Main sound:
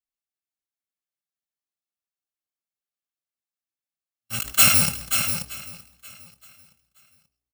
sneeze